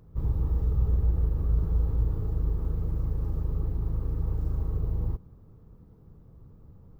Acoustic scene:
car